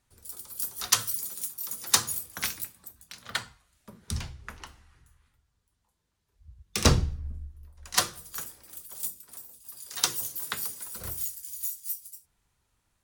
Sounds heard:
door open close, keychain